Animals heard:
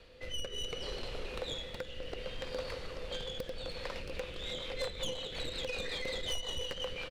Hawaii Akepa, Hawaii Amakihi, Iiwi